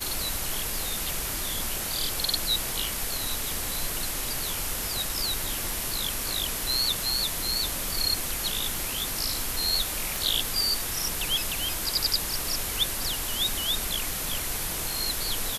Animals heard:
Eurasian Skylark